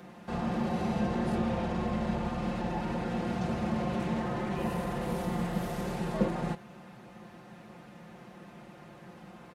copenhagen central trainstation about to board
Recording from the train station, with a couple of departures. Sony HI-MD walkman MZ-NH1 minidisc recorder and two Shure WL183
ambient, central, chat, chatter, copenhagen, cph, departure, dragging, dsb, dsb-sound, field-recording, fieldrecording, footsteps, human, humans, luggage, pedestrian, pedestrians, people, station, steps, suitcase, talk, traffic, train, trains, travelers, trolley, walk, walking